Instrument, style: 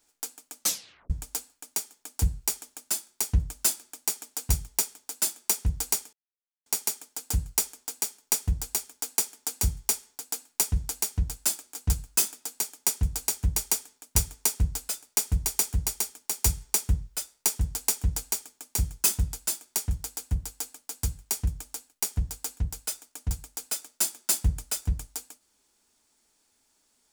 drum kit, afrocuban